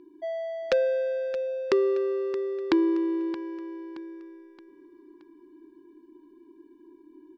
4-tone chime DOWN
A simple and short 4-tone chime going down.
microphone, ding, chime, pa